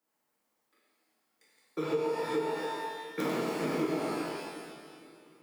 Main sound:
cough